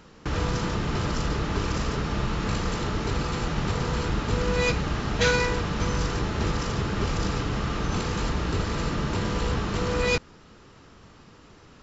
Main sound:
slide rail